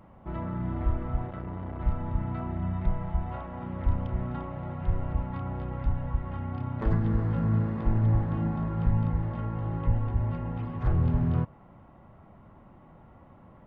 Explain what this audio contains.
hejdå - Depressive Guitar
bass, delay, depressve, drums, echo, guitar, no, reverb, sad, song, sound, whisle